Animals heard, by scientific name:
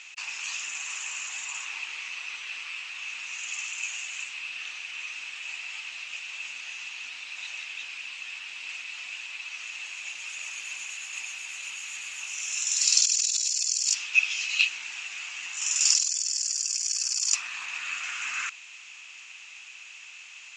Chorthippus biguttulus